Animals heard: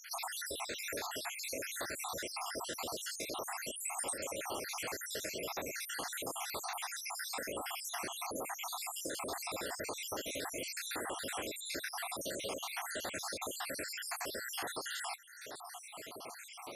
unidentified bird